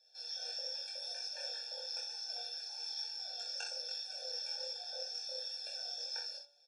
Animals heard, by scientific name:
Boana lundii, Dendropsophus cruzi, Physalaemus cuvieri